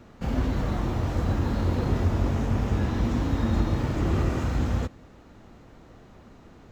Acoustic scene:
street